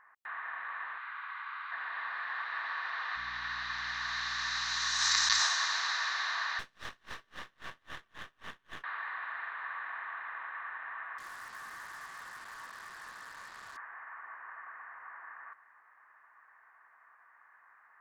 reversed women
effect, fx, riser, sound, sound-effect, soundeffect